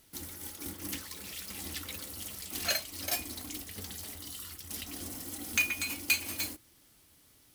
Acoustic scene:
kitchen